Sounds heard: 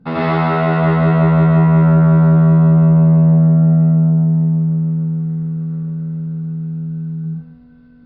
guitar, plucked string instrument, musical instrument, music